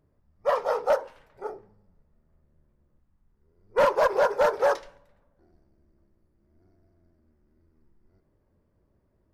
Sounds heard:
bark, dog, domestic animals and pets, animal